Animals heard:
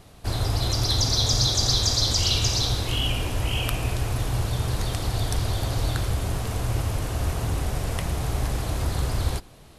Great Crested Flycatcher, Ovenbird